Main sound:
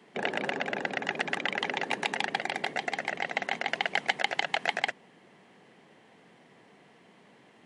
clapping